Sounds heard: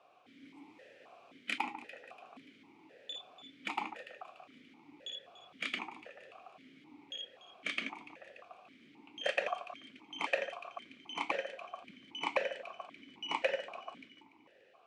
camera, mechanisms